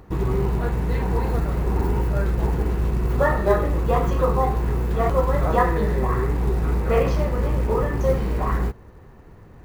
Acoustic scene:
subway